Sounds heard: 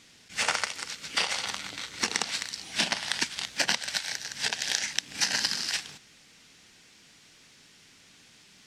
walk and footsteps